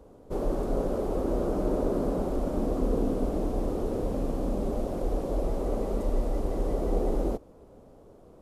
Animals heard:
White-breasted Nuthatch